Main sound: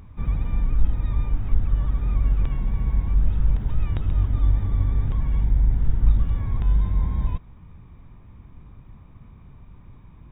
mosquito